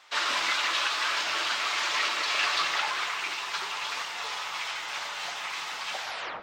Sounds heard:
running water, toilet flushing